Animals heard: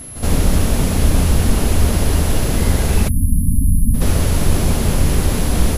Swainson's Thrush